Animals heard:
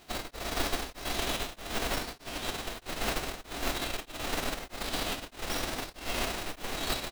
Black-throated Blue Warbler, Hairy Woodpecker, Red-eyed Vireo